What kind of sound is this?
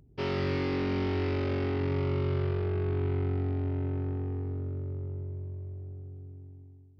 F#2 Power Chord Open
Electric-Guitar, Distortion, Melodic